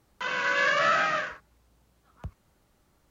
elephant animal sounds
animal, elephant, sounds